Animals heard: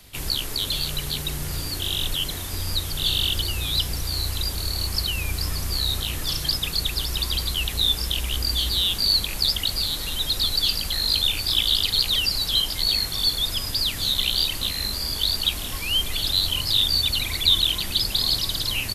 Eurasian Skylark